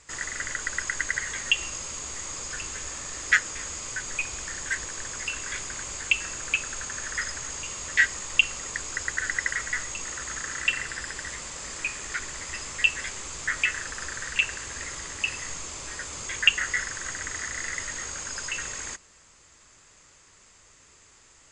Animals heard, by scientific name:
Boana bischoffi, Sphaenorhynchus surdus